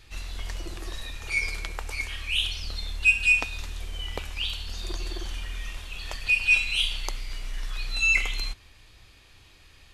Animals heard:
Iiwi, Warbling White-eye